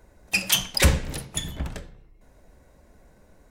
Door close inside02
Closing a wooden door with a squeaky metal handle. Natural indoors reverberation.
close, door, home, house, indoor, slam, squeak, wood